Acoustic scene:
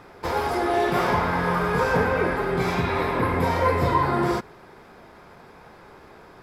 crowded indoor